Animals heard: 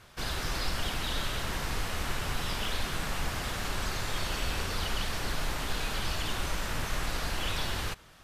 Ovenbird, Red-eyed Vireo